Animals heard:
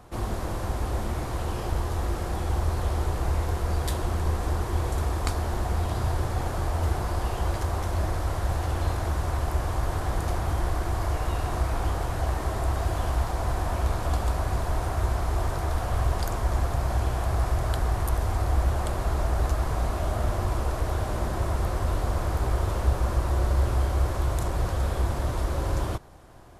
unidentified bird